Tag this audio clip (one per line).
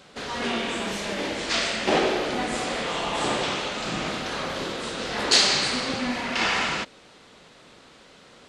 independence-hall
city
philadelphia
field-recording